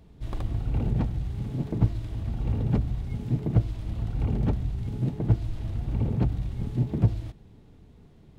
Windshield Wipers
Sitting in the car with the wipers going. You can hear the rain and the wipers at a moderate setting.
machine, windshield, wipers, rain, environmental-sounds-research, car